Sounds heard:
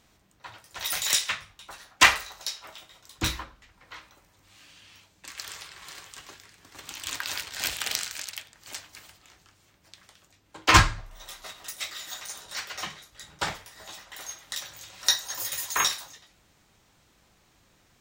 door open close, footsteps, keychain